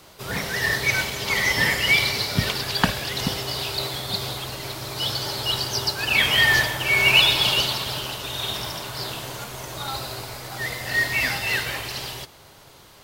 Early summer, czech wood outside the camp, early morning ambiance
Early summer, czech wood outside the camp, early evening ambiance
ambiance, birds, czech, early, forest, nature, summer, wood